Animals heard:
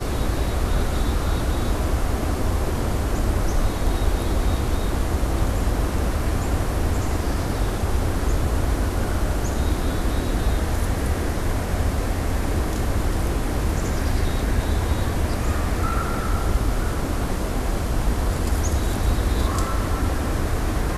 Black-capped Chickadee